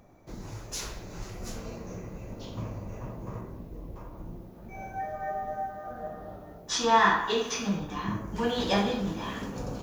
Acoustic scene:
elevator